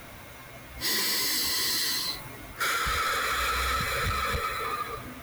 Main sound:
sigh